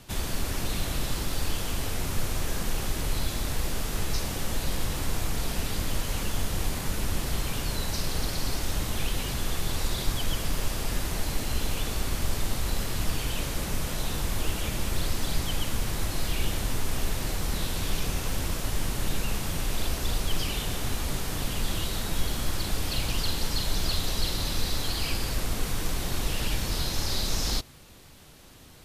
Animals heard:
Black-throated Blue Warbler, Mourning Warbler, Ovenbird, Red-eyed Vireo, Winter Wren